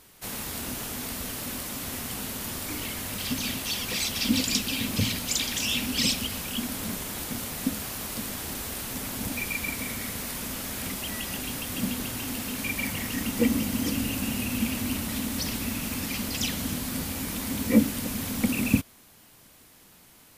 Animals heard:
Black-throated Barbet, White-browed Sparrow-Weaver